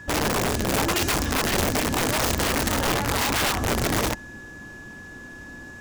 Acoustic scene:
crowded indoor